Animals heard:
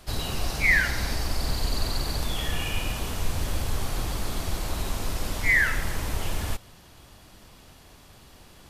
Black-throated Blue Warbler, Pine Warbler, Scarlet Tanager, Veery, Wood Thrush